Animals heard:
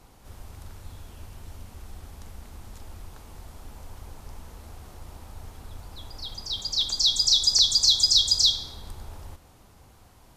Blue-headed Vireo, Ovenbird